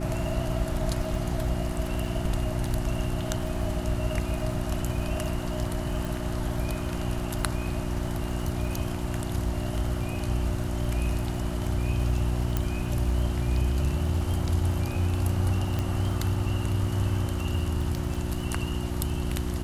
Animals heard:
Ovenbird